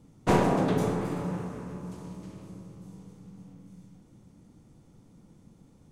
Piano Destruction - Crash
A partially destroyed piano pushed over and crashing to the ground. The recording is a little clipped/overloaded at the start but this is not terribly audible so the sound should still be useful. Recorded in 2001.
splintering, snap, keyboard, crash, smash, destruction, crack